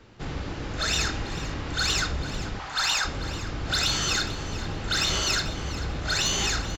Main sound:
slide rail